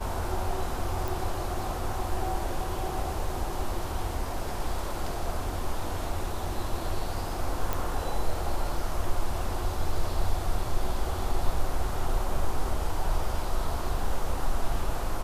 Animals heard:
Black-throated Blue Warbler